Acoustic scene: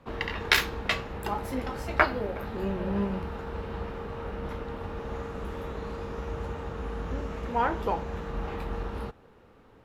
restaurant